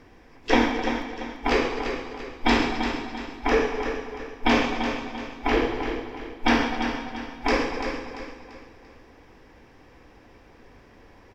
clock ticking 01
thx to them and have fun!
ticking, clock, ticks